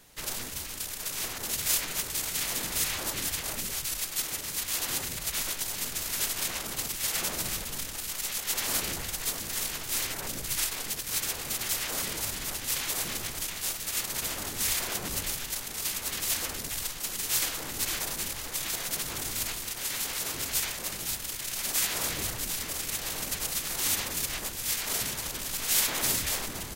Noise Garden 20
1.This sample is part of the "Noise Garden" sample pack. 2 minutes of pure ambient droning noisescape. Another noise escape.
soundscape, reaktor, effect, electronic, drone, noise